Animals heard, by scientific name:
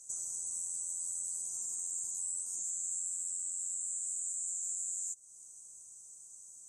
Galanga labeculata